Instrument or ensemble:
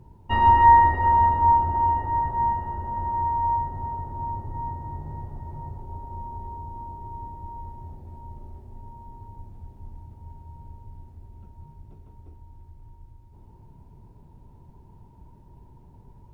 grand piano